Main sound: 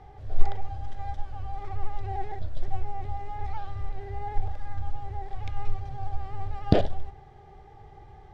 mosquito